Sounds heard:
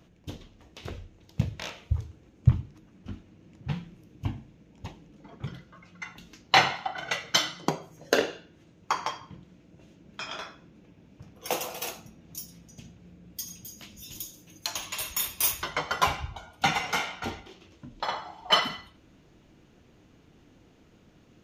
cutlery dishes, footsteps